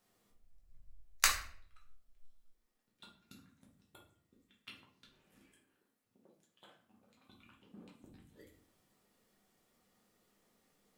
opening a red bull can and taking a sip
drink, can, open, drinking, tin, food, soft-drink